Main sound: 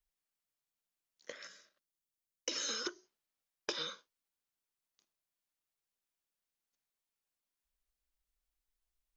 cough